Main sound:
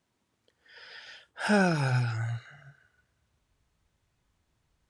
sigh